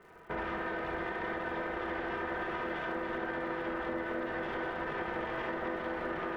bnrl lmnln rain out FB Lgc
I used only the EVOC filterbank (vocoder) from Logic Pro to filter the sound file in a study of noise-filtering.